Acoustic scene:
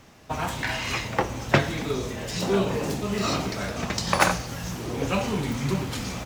restaurant